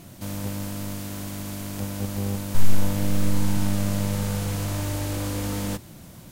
Jeff 02 100 Normalized
This is the second iteration which started with jeffcarter's sound recorded to tape at different volumes, and did it again.
Because I am trying to maximize the effects of tape, I took the previous sound I recorded at the highest volume:
This sound was recorded from the computer to cassette with the computer sound output volume at 100% of full volume.
(I discarded the sound at 25% volume as the hiss was building up too much)
This is actually quite a nice one. I believe there is a fair amount of cable noise in there too (the cables to and from the computer and stereo were running close to the laptop powersource).
Also, there is a 'blweeep' sound when the tape started playing. This is actually difficult to get on modern cassette players, because the amp often does not engage until 2 seconds or so after the tape starts playing. So the moment when the cassette starts playing and the tape is tensioned (producing the 'blweep' sound) is missed...
Listen for these at the start of the sample.
cassette, collab-2, saturation, Sony, tape, volume